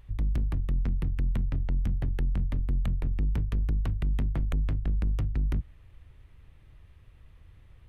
Square Bass #1
Square Bass in Serum
Dance, EDM, Electric